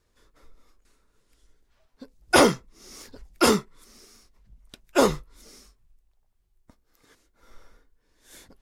Fight Reaction Kick Sequence
Male 20 yo REACTIONs / Kick Sequence 2 and 3 kicks
fight, attack, Kick, agression, reaction